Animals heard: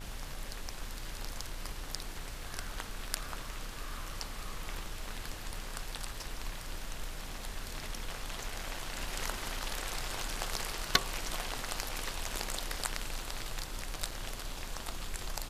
American Crow, Black-and-white Warbler